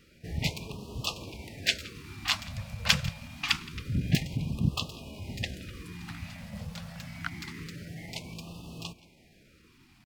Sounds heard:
wind